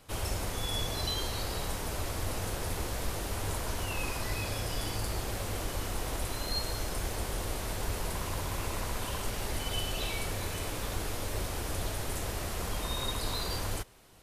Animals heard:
Hermit Thrush, Hermit Warbler, Orange-crowned Warbler